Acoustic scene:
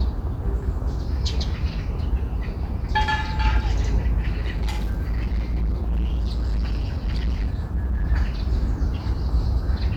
park